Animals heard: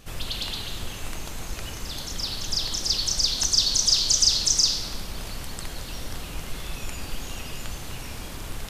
American Robin, Black-and-white Warbler, Brown Creeper, Ovenbird, Wood Thrush